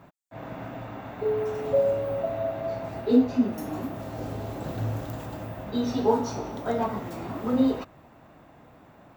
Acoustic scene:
elevator